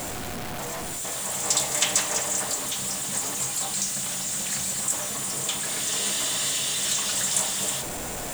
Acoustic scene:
kitchen